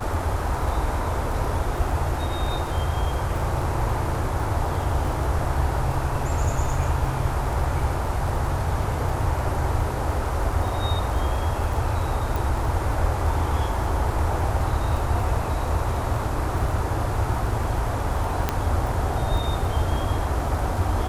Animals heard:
Black-capped Chickadee